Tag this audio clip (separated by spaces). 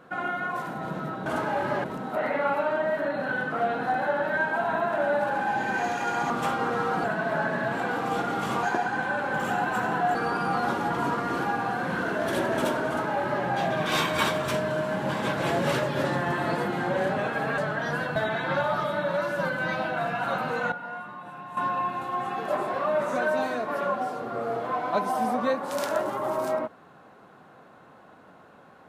environment field-recording Grandbazaar street tram